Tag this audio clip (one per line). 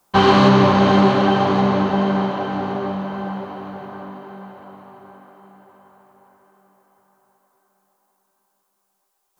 intro
evolving
pad
pads
layered
arpeggiated
sweep